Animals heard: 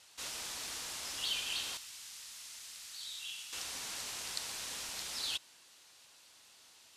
Red-eyed Vireo